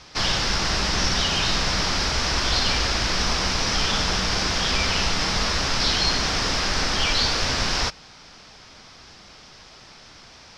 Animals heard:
Red-eyed Vireo